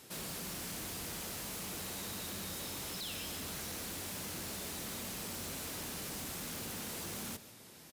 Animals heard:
Black-throated Green Warbler, Blue-headed Vireo, Winter Wren